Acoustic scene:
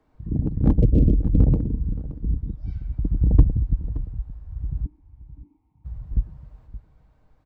residential area